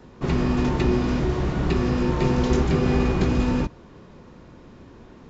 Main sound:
slide rail